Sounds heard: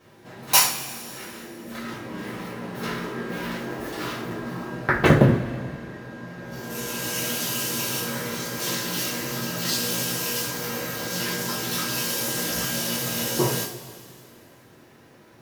footsteps, light switch, running water